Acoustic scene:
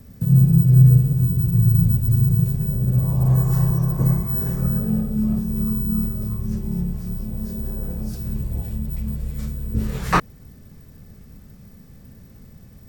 elevator